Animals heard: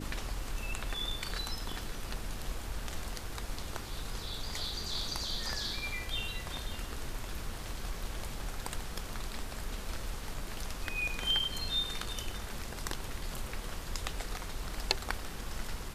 Hermit Thrush, Ovenbird